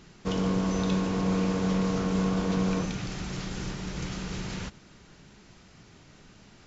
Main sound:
pump